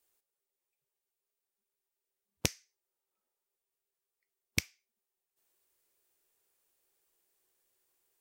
Finger Snap
Finger-snap, Fingers-snapping, Snap, Snapping